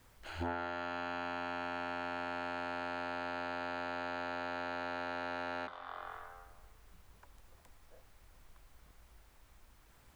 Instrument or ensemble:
accordion